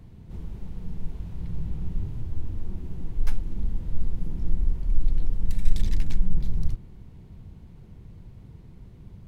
I set my Zoom H1 to record some very dry leaves dancing in the breeze and making a nice rustling sound.
The recording has quite a bit of ambient noise.
Recorded 22-Jul-2016.